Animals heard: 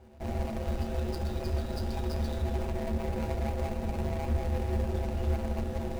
Ovenbird, Red-eyed Vireo